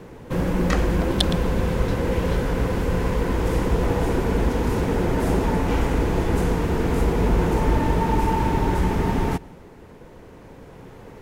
singapore-mrt3
Sounds taken from inside the Singapore MRT station
Ambient sound, train arriving, doors opening and closing, train departing.
Including the following announcements:
Going to china town or little india, catch the free SMRT link bus service.
Available on weekends and public holidays, 11am to 10pm
Please mind the platform gap
Passengers alighting
Attention please: Please do not leave your belongings unattended. If you see any suspicious looking persons or article, please inform our staff (in 4 languages: English, Mandarin, Malay and Tamil)
english, mrt, doors-closing, chime, indian, ding-dong, announcement, tamil, attention-please, bell, singapore, chinese, train, mandarin, mind-the-gap, malay